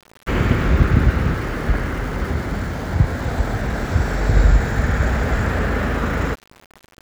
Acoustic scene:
street